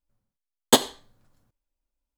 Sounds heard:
tap